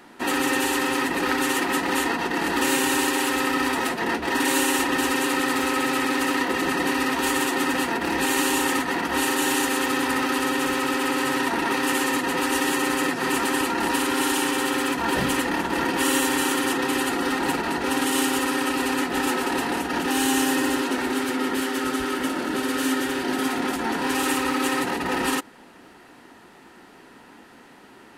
Rusty Fan
A washroom fan that's seen better days. Recorded with a ZOOM H2N.
Annoying, Fan, Bathroom, rusty